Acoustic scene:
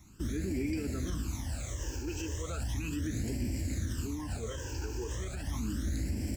crowded indoor